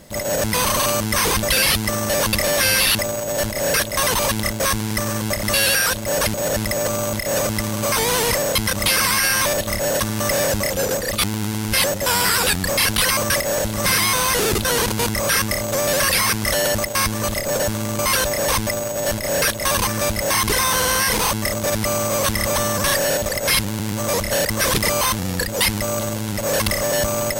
bent Speak & Spell
circuitbent speak&spell no effects